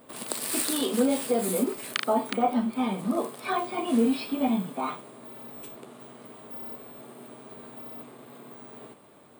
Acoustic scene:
bus